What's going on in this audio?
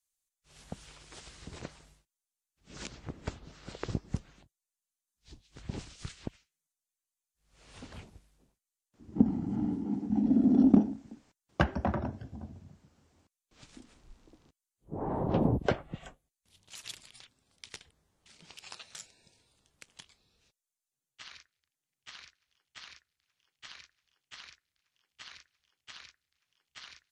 About a minute of random folly I recorded for animation some projects.